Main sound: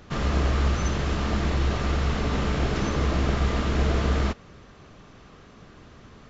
fan